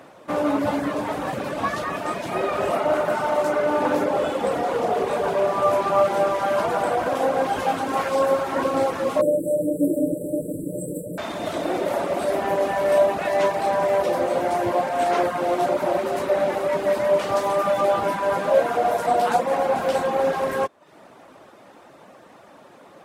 recorded with H4nZoom, in Khulna, Bangladesh. Light rain & thunder, kids playing in the streets, and muezzins, trafic sounds & works at background.